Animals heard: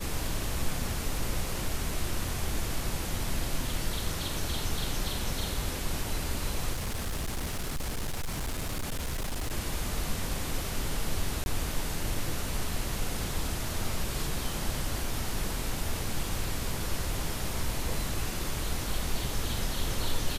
Black-throated Green Warbler, Ovenbird